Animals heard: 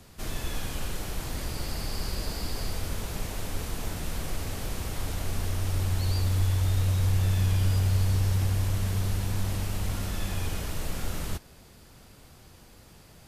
Blue Jay, Eastern Wood pewee, Pine Warbler